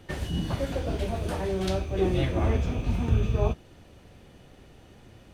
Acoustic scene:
subway